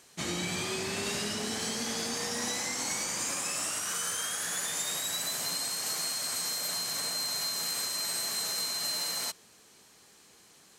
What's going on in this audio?
jetcar start01
startup of a jet powered race car
audio ripped from HV40 video using Premiere Pro CS6
taken at Alaska Raceway Park